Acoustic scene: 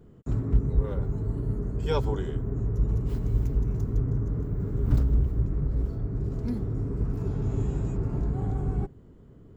car